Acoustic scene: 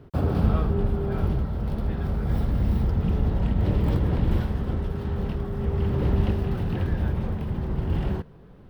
bus